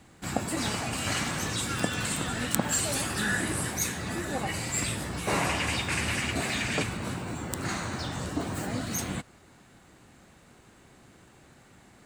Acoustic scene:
park